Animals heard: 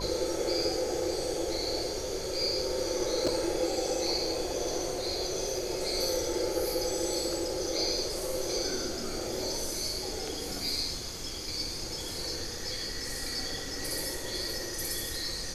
unidentified bird